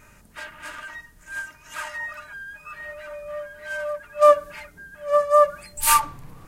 Kaval Play 12
Recording of an improvised play with Macedonian Kaval
Acoustic, Instruments, Kaval, Macedonian